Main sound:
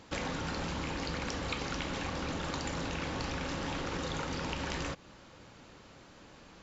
pump